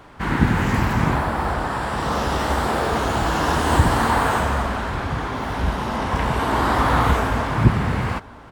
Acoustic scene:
street